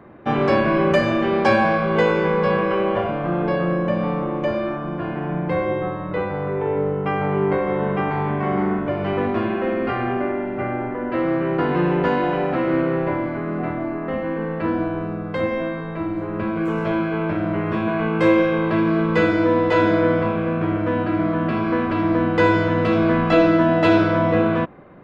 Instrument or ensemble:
solo piano